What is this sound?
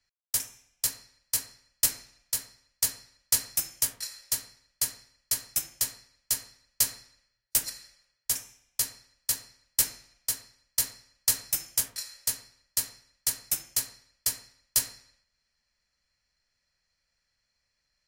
Hi-Hat Metallic Rhytm Techno
Hi-hat metallic rhythm techno...
glitch, glitching, glitchy, groove, hi-hat, house, iron, loop, metal, metallic, percussion, percussive, reverse, reversed, rhythm, techno